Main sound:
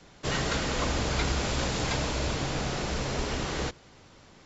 fan